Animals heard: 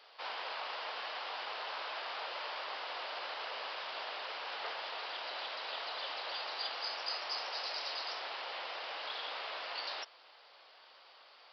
Canada Warbler, Nashville Warbler, Ovenbird, Red-eyed Vireo